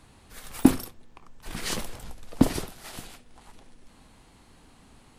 A rough backpack being lifted and dropped
rough, fold, drop, backpack, pack, thud, cloth, bag, stereo